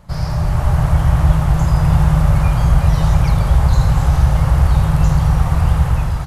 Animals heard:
American Woodcock, Gray Catbird